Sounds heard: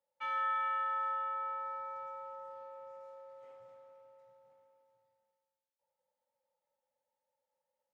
church bell, percussion, musical instrument, music, bell